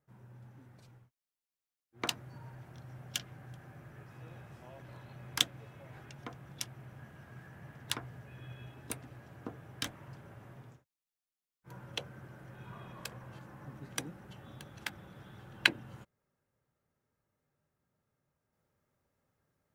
Auto Rickshaw - Clicks, Creaks, and Noises
Bajaj Auto Rickshaw, Recorded on Tascam DR-100mk2, recorded by FVC students as a part of NID Sound Design workshop.
Rick, Autorickshaw, Richshaw, Auto, India, Ric, Tuk